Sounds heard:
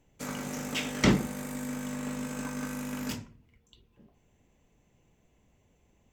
coffee machine, running water